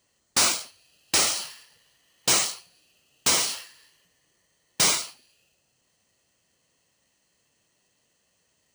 recording of a pneumatic grease bomb working, air blowing and piston moving are present
recording, piston, air, blow